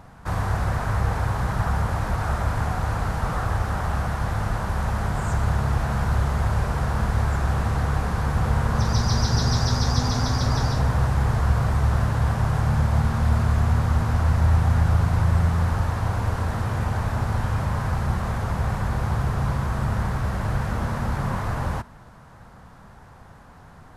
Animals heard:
Swamp Sparrow, unidentified bird